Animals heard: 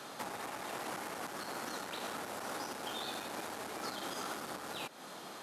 Gray Catbird